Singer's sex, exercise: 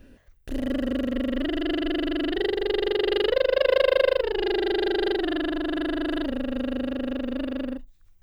female, arpeggios